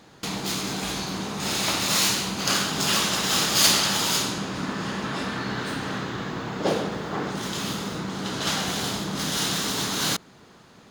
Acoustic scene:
restaurant